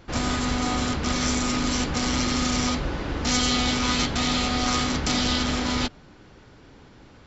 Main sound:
slide rail